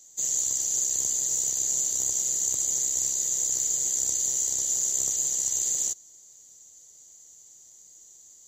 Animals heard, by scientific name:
Arunta perulata